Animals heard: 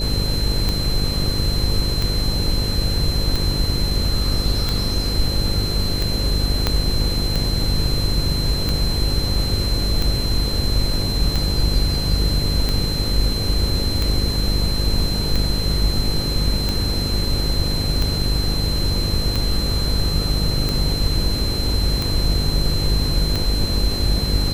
American Crow, Black-throated Green Warbler, Magnolia Warbler, Yellow-rumped Warbler